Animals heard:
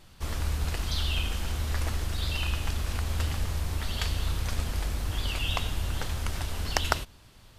Red-eyed Vireo